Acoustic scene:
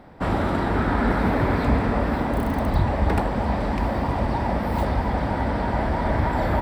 residential area